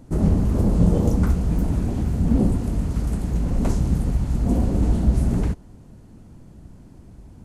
A storm approaches.
storm, field-recording, thunder